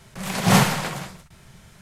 Aggressive Clatter 01
Aggressive debris being tossed and clattering (1).
junk, idiom, crash, impact, rattle, garbage, shuffling, debris, clatter